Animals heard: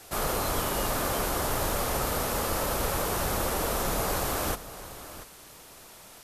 Hermit Thrush